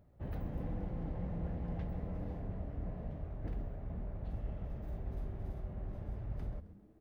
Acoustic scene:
bus